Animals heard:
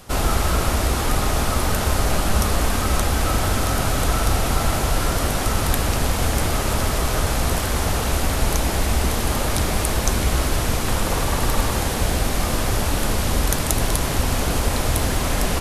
Canada Goose, Downy Woodpecker